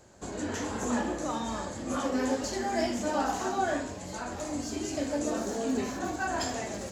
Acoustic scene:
crowded indoor